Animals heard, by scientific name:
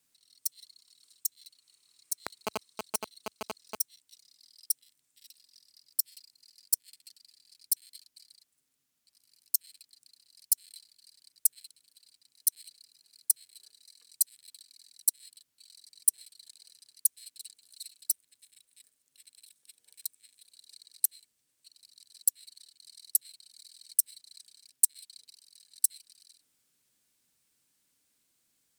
Gryllus bimaculatus